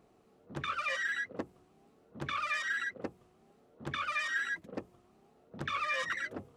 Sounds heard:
car, motor vehicle (road), vehicle